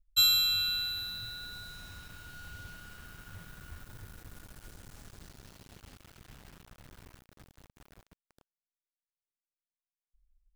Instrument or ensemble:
triangles